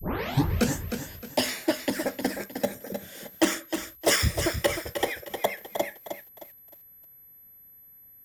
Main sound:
cough